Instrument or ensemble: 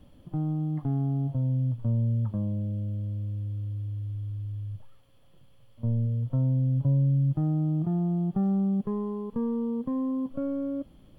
electric guitar